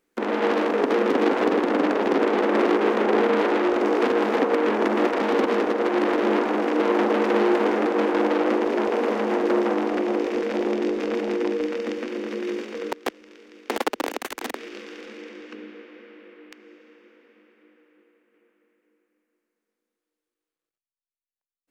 Distorted Elemnts 04
various recordings and soundfiles -> distorted -> ableton corpus -> amp
amp, corpus, distorted